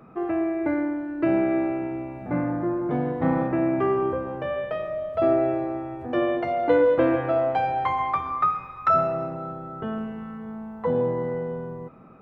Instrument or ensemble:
solo piano